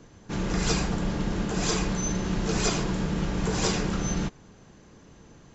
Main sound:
slide rail